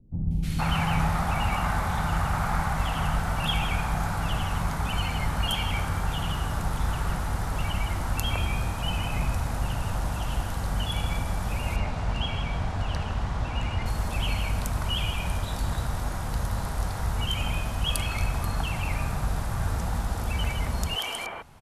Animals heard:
American Robin, Blue Jay